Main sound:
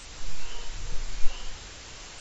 mosquito